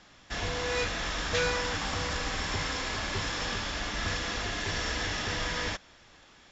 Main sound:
slide rail